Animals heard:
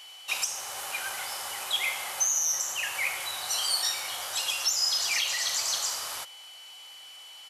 Gray Catbird, Ovenbird